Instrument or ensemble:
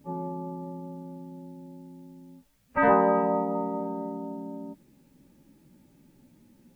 electric guitar